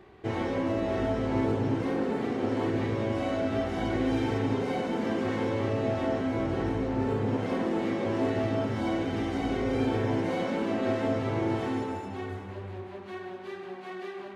Railway Voyage Blustery Sea
This is the loop from Voyage by Steam where things start to get really unpleasantly rough.